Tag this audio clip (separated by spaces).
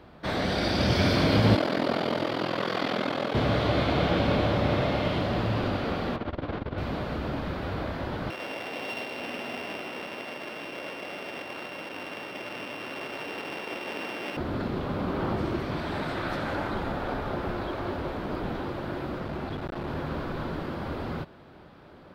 ambient heavy highheels hiheel jabbering outdoors traffic